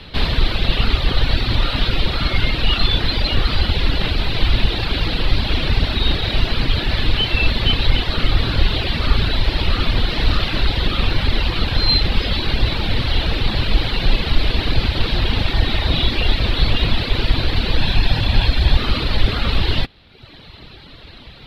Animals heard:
American Crow, Black-throated Green Warbler, Hermit Thrush